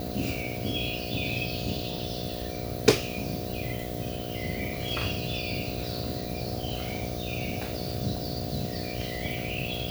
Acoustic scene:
park